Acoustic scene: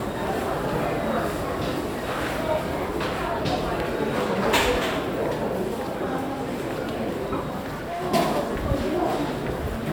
subway station